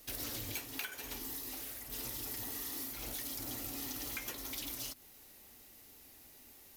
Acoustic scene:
kitchen